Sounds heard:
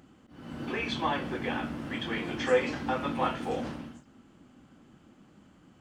subway and metro and underground, human voice, rail transport, vehicle